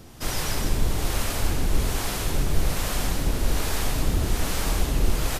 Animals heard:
Yellow-rumped Warbler